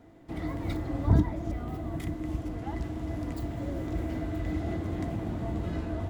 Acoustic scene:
residential area